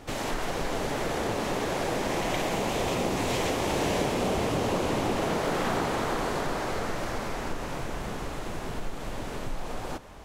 CFX-20130331-UK-DorsetSeaBeach04 seaguls
Sea Beach Ambience - now with added guls!